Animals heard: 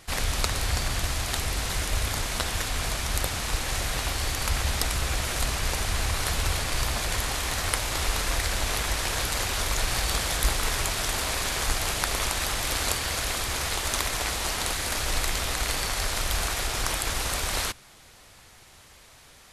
Eastern Wood-Pewee